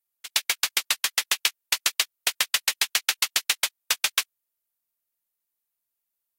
Tight hi-hats in a 16th-note pattern.
hihat, drumloop, 110bpm